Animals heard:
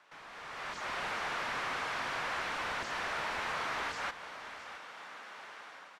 unidentified bird